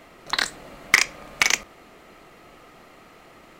click roll
multiple click sounds with tongue
click, roll